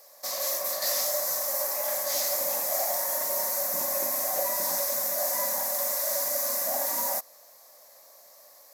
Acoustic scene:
restroom